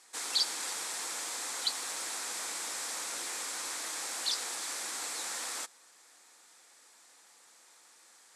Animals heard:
House Finch